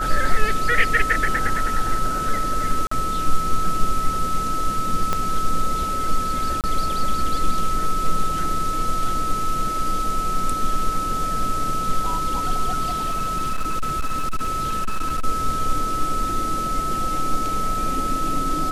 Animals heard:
Erckel's Francolin, Hawaii Amakihi, Wild Turkey